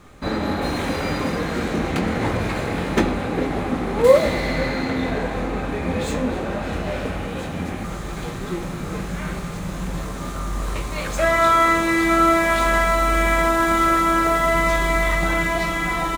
City of Paris, Commuter Train, from outside and inside.